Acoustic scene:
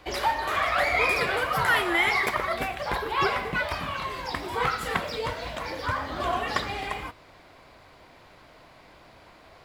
park